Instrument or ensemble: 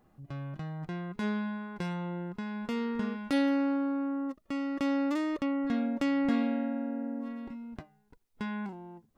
acoustic guitar